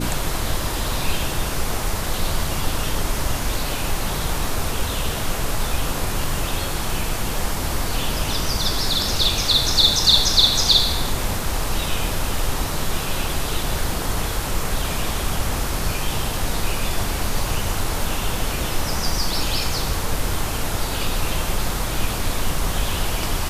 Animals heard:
Chestnut-sided Warbler, Ovenbird, Red-eyed Vireo